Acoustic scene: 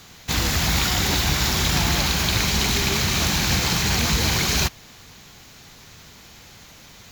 park